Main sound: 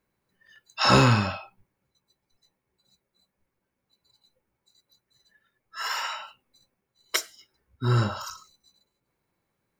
sigh